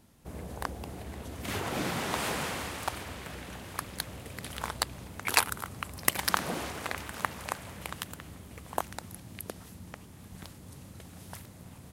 Beach, sand/shells: Walking
Walking on a sand beach, low tide, many small shells underfoot.
Stereo XY-coincident pair @ 44k1Hz.
beach, sand, shells, walking, waves